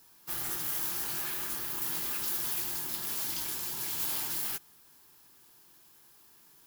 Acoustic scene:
restroom